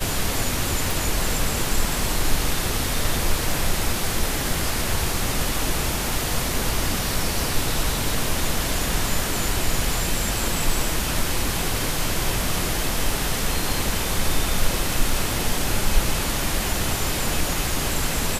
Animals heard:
Golden-crowned Kinglet, Mountain Chickadee, Red-breasted Nuthatch, Yellow-rumped Warbler